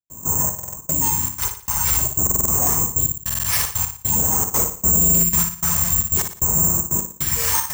Registro de paisaje sonoro para el proyecto SIAS UAN en la ciudad de Palmira.
registro realizado como Toma No 06-ambiente 1 parque de los bomberos.
Registro realizado por Juan Carlos Floyd Llanos con un Iphone 6 entre las 11:30 am y 12:00m el dia 21 de noviembre de 2.019
06-ambiente, 1, No, Of, Paisaje, Palmira, Proyect, SIAS, Sonoro, Sounds, Soundscape, Toma